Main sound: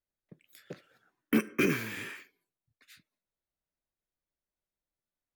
throat clearing